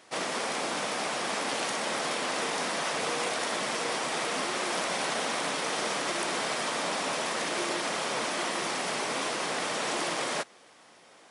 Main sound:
rain